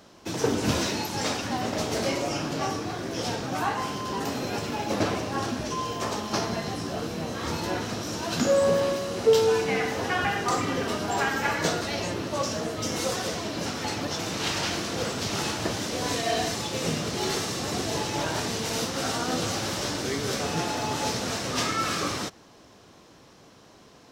Supermarket-02-mono
the sound of a supermarket
babel, cashout, checkout, counter, german, indoor, supermarket, voices